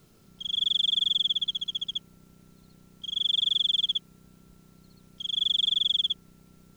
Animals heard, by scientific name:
Teleogryllus mitratus